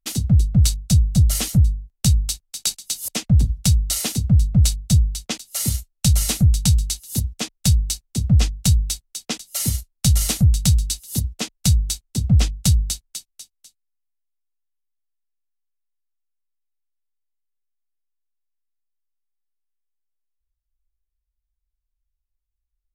gitan-drums
drums, full